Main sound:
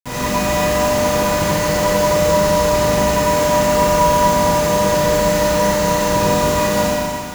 slide rail